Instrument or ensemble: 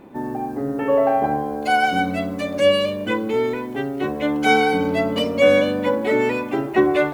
accompanied violin